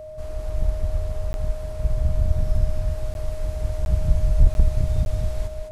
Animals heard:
Red-winged Blackbird, Song Sparrow